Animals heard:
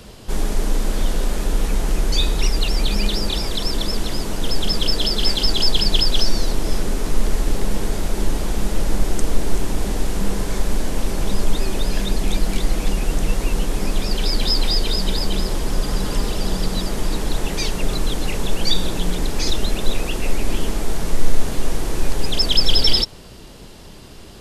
Hawaii Amakihi, Hawaii Creeper, House Finch